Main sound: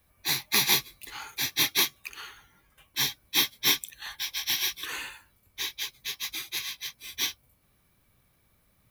sniff